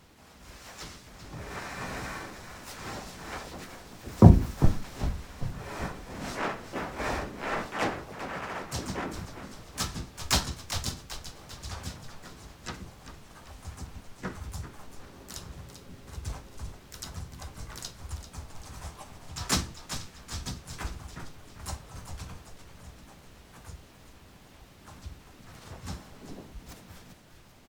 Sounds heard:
keyboard typing